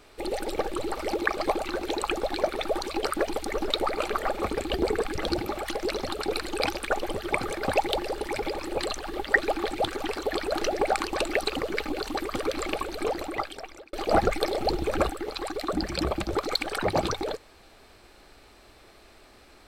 Bubbles being blown through a straw into a glass of water. Works well as a looping sound effect.